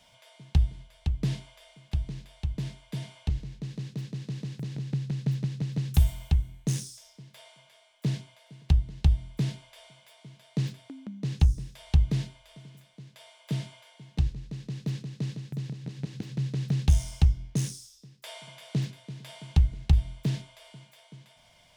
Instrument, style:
drum kit, rock